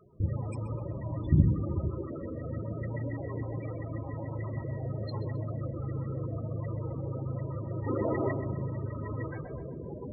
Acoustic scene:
residential area